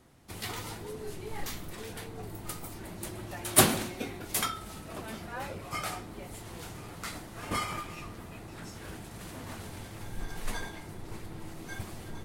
It's a recording about Tesco.